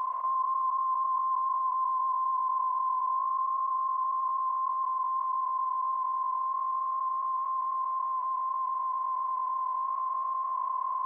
FS 01 Bram Meindersma | Bleep
Electric piano tone with FX
bleep, blip, chorus, radar, rhodes, sounddesign, spherical, submarine, sweet, tremolo